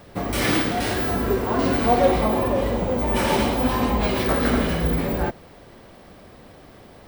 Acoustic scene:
cafe